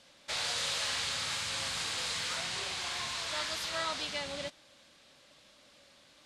Selecting a Christmas tree with a DS-40.